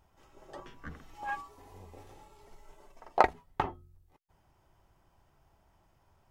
Wooden door 2
close, closing, door, open, opening, squeaky, wooden